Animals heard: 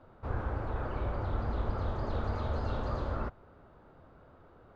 Gray Catbird, Ovenbird